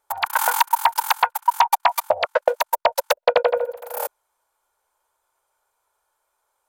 20140306 attackloop 120BPM 4 4 23rd century loop3f
This is a variation of 20140306_attackloop_120BPM_4/4_23rd_century_loop1 and is a loop created with the Waldorf Attack VST Drum Synth. The kit used was 23rd century Kit and the loop was created using Cubase 7.5. The following plugins were used to process the signal: AnarchRhythms, StepFilter, Guitar Rig 5 and iZotome Ozone 5. The different variants gradually change to more an more deep frequencies. 8 variations are labelled form a till h. Everything is at 120 bpm and measure 4/4. Enjoy!
drumloop, rhythmic, beat, electro, loop, granular, electronic, dance, 120BPM